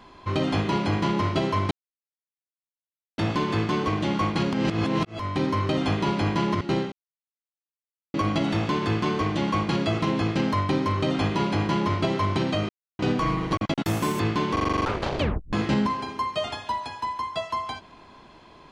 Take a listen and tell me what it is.
Stupid piano loop originally maked for hardtek song